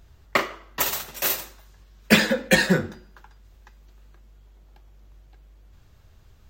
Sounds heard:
cutlery dishes